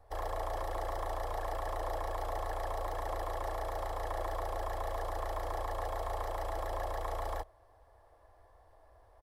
engine One level 1
Diesel engine revving
racing, engine, revving